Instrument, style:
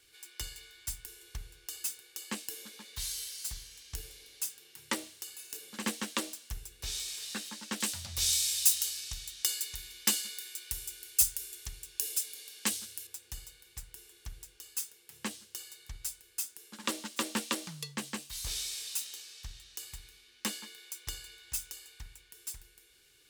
drum kit, rock